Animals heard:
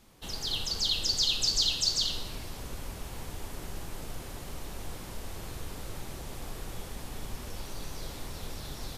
Ovenbird